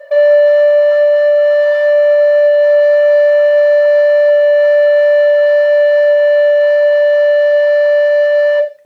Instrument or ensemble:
baroque tenor recorder